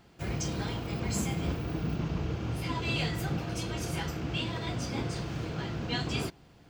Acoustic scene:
subway